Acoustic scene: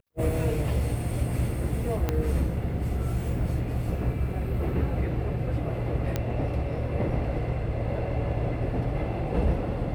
subway